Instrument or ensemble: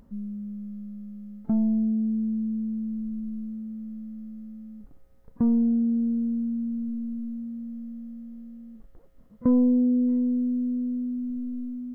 electric guitar